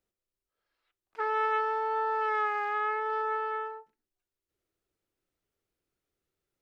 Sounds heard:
trumpet, brass instrument, musical instrument, music